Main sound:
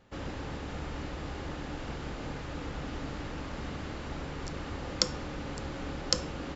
valve